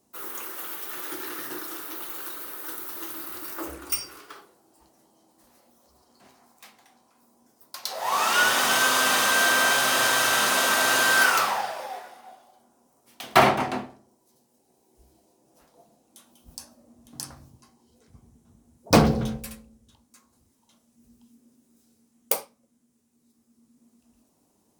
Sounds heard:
door open close, footsteps, light switch, running water